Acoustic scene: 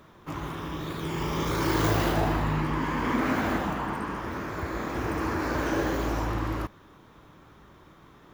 street